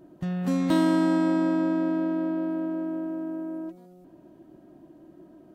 Samples of a (de)tuned guitar project.